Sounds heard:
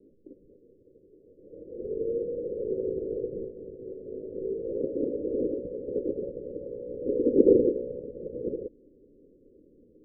engine